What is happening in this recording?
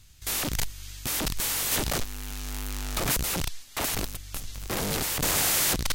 DEF - IndsyPump
Background noise with a swelling "ground loop" style drone. Distortion jumps from channel to channel. A little editing would make a nice "dark" loop.
industrial, sfx, distortion, error, digital